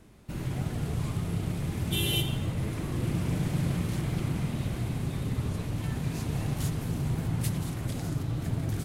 Malioboro at night. Becaks, bikes and pedestrian passing. Recorded with a Zoom H4N.